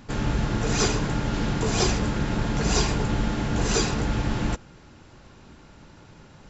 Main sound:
slide rail